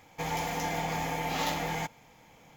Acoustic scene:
restroom